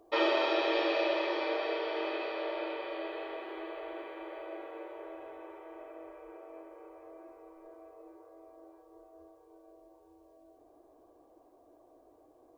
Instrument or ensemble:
suspended cymbal